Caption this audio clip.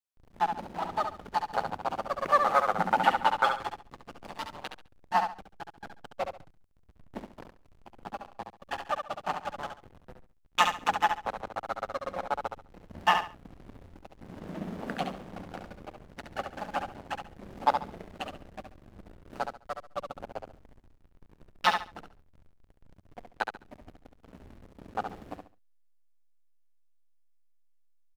Petites oies
Somme little geese i recorded in the BAie de Somme. Probably Anser fabalis.
anser, geese, goose, oies